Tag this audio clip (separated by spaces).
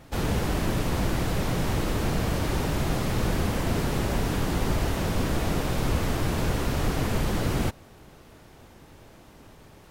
noise tone sample testing-purpose